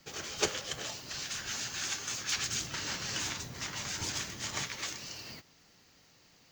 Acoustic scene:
kitchen